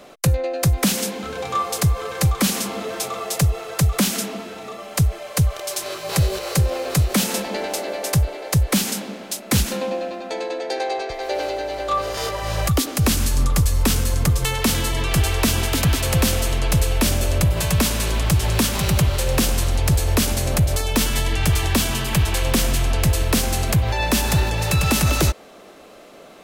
Freelance Loop
Another clip from one of my uncompleted tracks. Like all my loops, it is not even 50% finished and is for anybody to do as they wish.
delay, trance, flanger, free, drums, practise, synths, beat, 2013, mastering, house, fx, sample, electronic, clip, dubstep, comppression, loop, fruity-loops, eq, limters